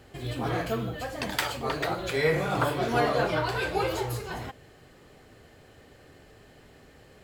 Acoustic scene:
crowded indoor